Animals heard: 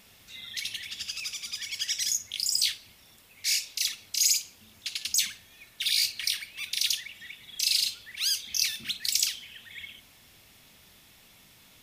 White-browed Sparrow-Weaver